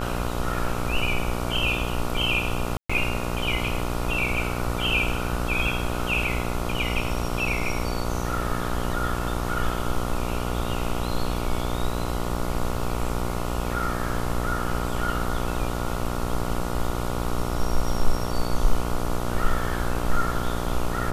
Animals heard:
American Crow, American Robin, Black-throated Green Warbler, Eastern Wood pewee